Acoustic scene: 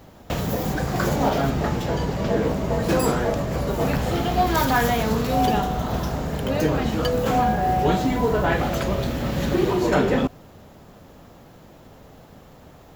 restaurant